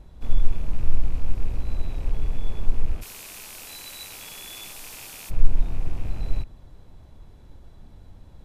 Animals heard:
Black-capped Chickadee, Blue-headed Vireo